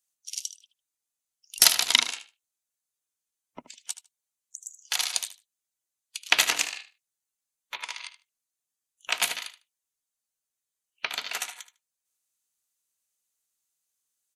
Pieces falling on wood table
Can be used for coins or pieces falling or being deposited or bought. Used Audacity to record.